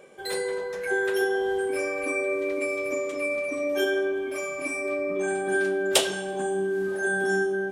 Musical Clock is building 1850 in Black Forest in Germany.
Original Recording more than 50 years ago, Composer is more than 70 years dead - Music is free from GEMA-Fees;
Recording: Tascam HD-P2 and BEYERDYNAMIC MCE82